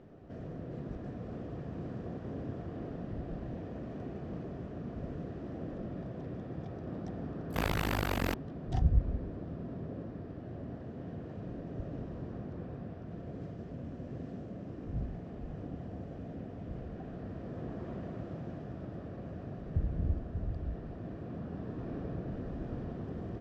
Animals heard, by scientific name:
Platycleis escalerai